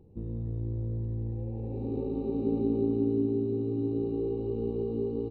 Simple, single "Ohm" chant sample by my uncle, processed in Max/MSP (quite basic sample-player-, filterbank-patch) as experiments for an eight-speaker composition.